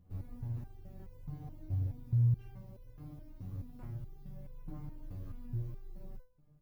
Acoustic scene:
elevator